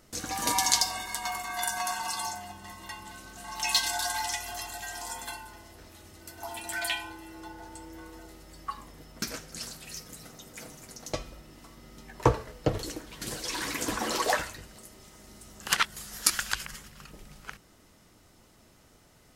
Water onto frying pan
A strange sound giving the sense of spireling all falling.
Frying, fi, Pan, SFX, Sci, Kitchen, Water